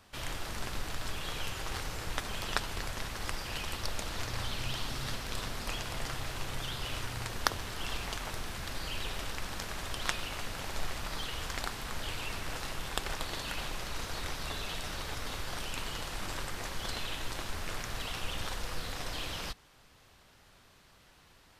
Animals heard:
Ovenbird, Red-eyed Vireo